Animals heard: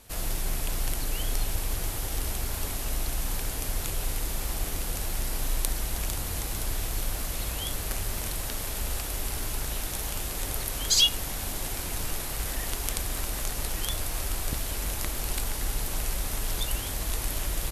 Hawaii Amakihi, House Finch